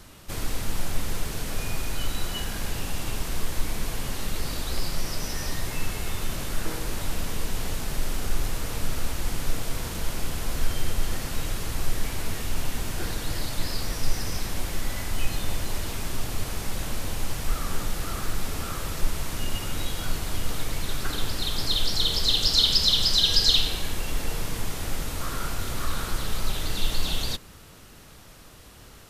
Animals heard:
American Crow, Hermit Thrush, Northern Parula, Ovenbird, Red-winged Blackbird